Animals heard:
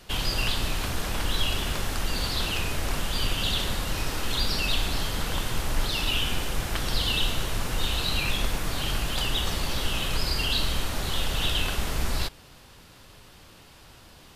Red-eyed Vireo